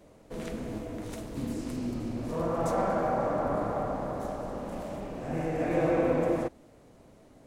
20110220 church.inside
talk (in Spanish) in a large reverberating hall. Recorded at the Colegio de Santa Victoria church (Cordoba, S Spain)with PCM M10 recorder internal mics
spain, cordoba, reverb